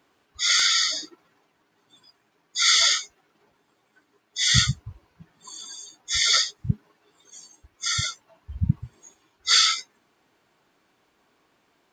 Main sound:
sigh